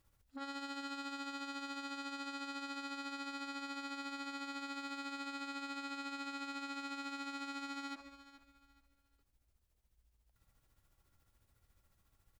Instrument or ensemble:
accordion